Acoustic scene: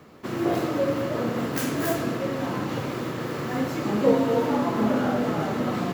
crowded indoor